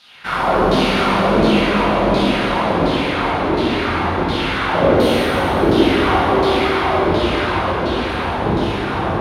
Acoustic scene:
street